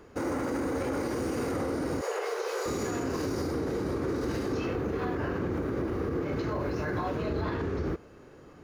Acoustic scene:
subway